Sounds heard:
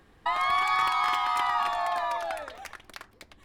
applause, cheering, human group actions